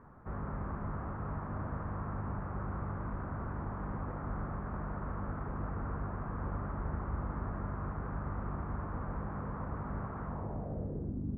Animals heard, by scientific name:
Platycleis albopunctata